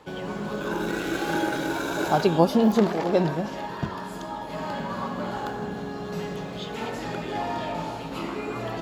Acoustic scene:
cafe